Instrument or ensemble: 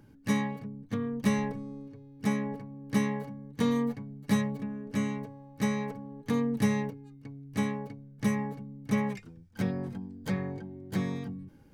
acoustic guitar